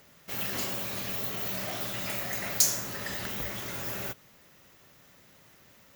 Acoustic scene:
restroom